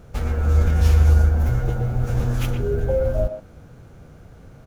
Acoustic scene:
elevator